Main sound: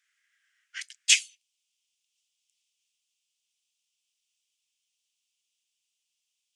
sneeze